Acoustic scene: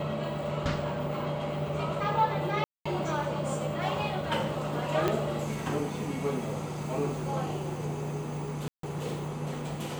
cafe